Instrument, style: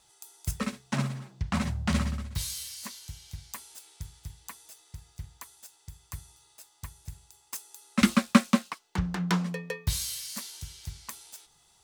drum kit, latin